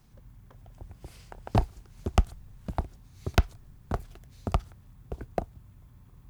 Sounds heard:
walk and footsteps